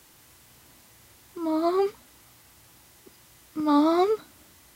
Female horror cries: crying mom
acting, cry, crying, emotional, female, game, horror, hurt, mom, sad, scared, scary, scream, screaming, shout, tears, upset, voice, whisper, worried